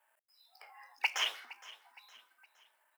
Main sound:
sneeze